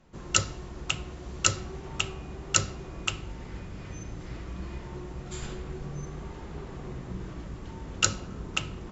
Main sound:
valve